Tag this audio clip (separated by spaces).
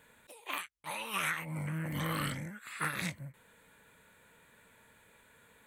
indiedev creature sfx